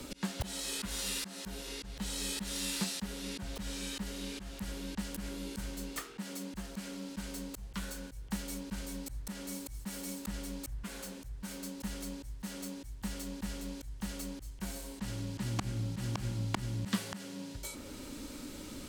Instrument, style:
drum kit, jazz